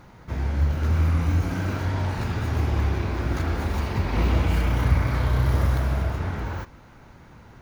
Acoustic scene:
street